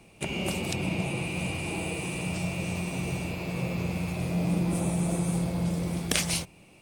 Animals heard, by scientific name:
Psaltoda moerens